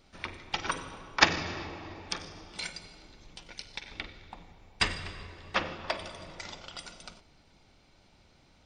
Clattering Keys 04 processed 01
clattering, metal, rattle, rattling, shake, shaked, shaking